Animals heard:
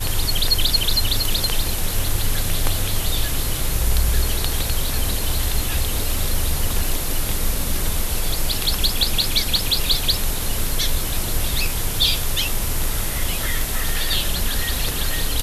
Erckel's Francolin, Hawaii Amakihi